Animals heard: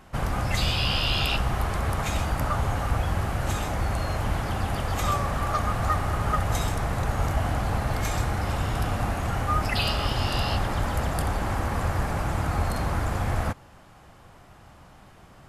Canada Goose, Common Grackle, Red-winged Blackbird